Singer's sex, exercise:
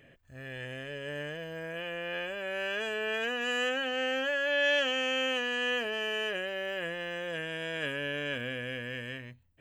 male, scales